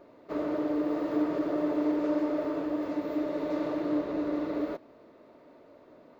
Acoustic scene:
subway